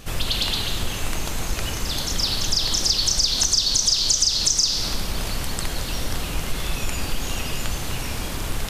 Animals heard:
American Robin, Black-and-white Warbler, Brown Creeper, Ovenbird, Wood Thrush